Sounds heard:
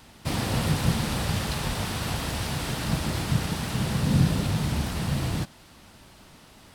thunder, rain, water, thunderstorm